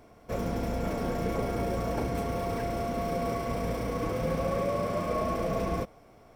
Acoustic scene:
subway